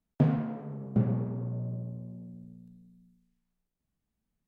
Failure Drum Sound Effect 3
A simple "failure" sound using a two timpani drum with a pitch change on a music-making program called Finale. Enjoy!
video-game, humorous, sound, cartoon, drum, funny, negative, error, failure, game-over, fail, wrong, mistake